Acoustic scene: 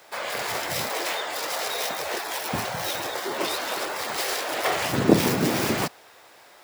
residential area